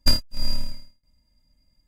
STAB 005 mastered 16 bit
An electronic percussive stab. Sounds like an industrial bell sound with some gated reverb on it. Created with Metaphysical Function from Native Instruments. Further edited using Cubase SX and mastered using Wavelab.
electronic, industrial, percussion, short, stab